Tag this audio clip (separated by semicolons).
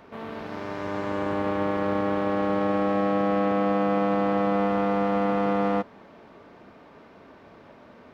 analog; comms; communication; digital; distorted; distortion; electronic; field-recording; garbled; government; military; morse; noise; radar; radio; receiver; signal; soundscape; static; telecommunication; telegraph; transmission; transmitter